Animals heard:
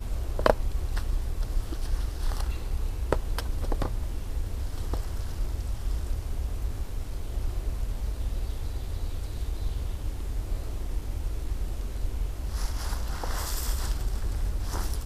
Ovenbird